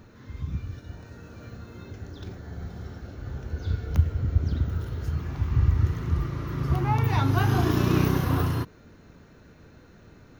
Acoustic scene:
residential area